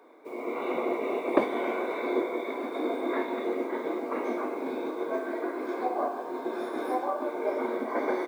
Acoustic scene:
subway